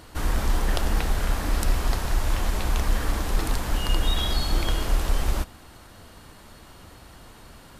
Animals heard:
Hermit Thrush